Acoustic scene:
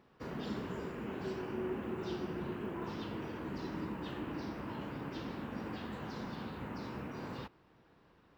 residential area